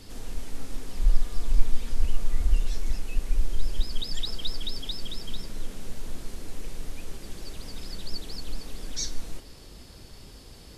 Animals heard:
Hawaii Amakihi, Red-billed Leiothrix